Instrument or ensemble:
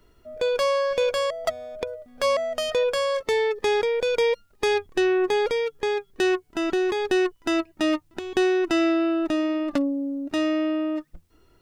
acoustic guitar